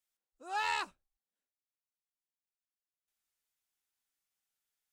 scream3 serles jordi
666moviescreams, scream, screaming, scary